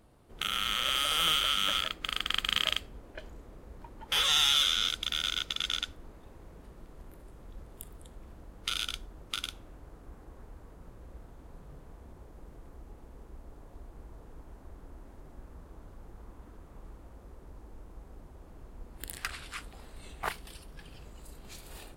grincement de deux arbres forêt près d'Angers un jour de tempête
two trees creaking recorded in a forest near Angers, France by a stormy day